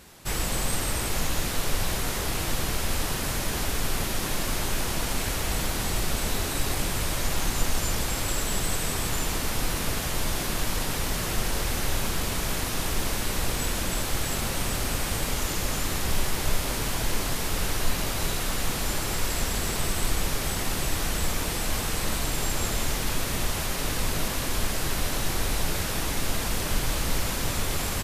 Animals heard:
Golden-crowned Kinglet, Mountain Chickadee